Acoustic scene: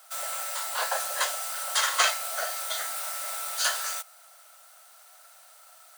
kitchen